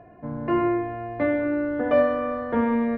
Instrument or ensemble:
solo piano